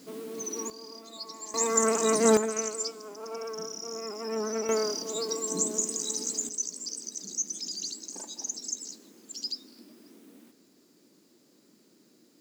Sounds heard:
bird, insect, wild animals, animal